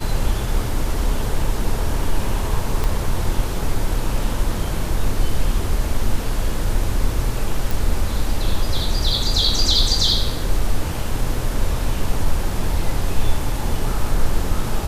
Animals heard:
Ovenbird